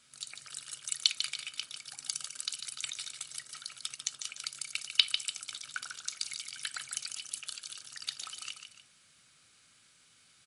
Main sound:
drip